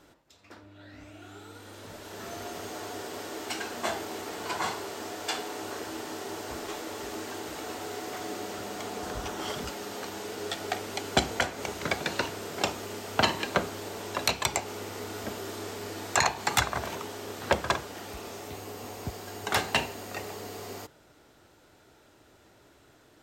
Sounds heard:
cutlery dishes, microwave, vacuum cleaner